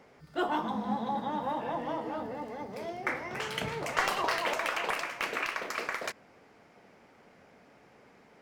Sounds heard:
applause, laughter, human group actions, human voice